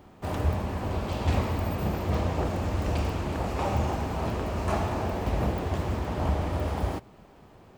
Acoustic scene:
subway station